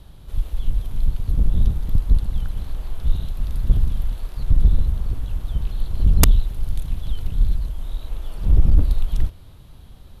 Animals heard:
Eurasian Skylark